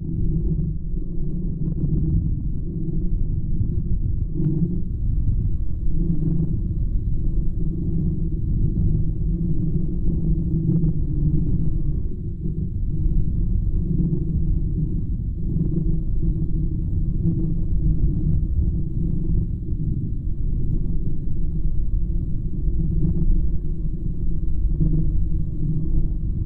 Distant bombing
I created this sound by a series of burp.
bombing, distant, explosion